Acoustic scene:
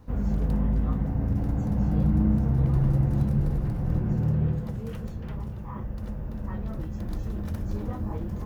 bus